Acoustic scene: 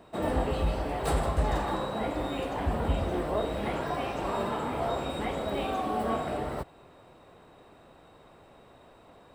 subway station